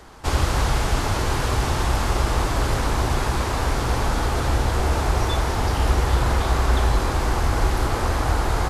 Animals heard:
Song Sparrow